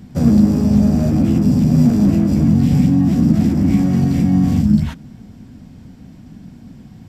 Mouth Voice Synth Techno Music Loop 200616 0008 01
Mouth Voice Synth Techno Music Loop
I transformed the sound of my voice and added effects, then mastered it.
Recorded Tascam DR-05X
Edited: Adobe + FXs + Mastered
Dance, rythm, House, Bass, Synth, EDM, Techno, Loop, electronic, Music